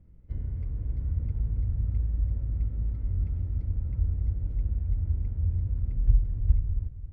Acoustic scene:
car